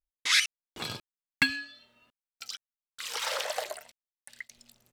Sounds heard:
liquid